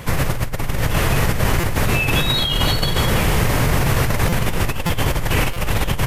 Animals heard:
Hermit Thrush, Scarlet Tanager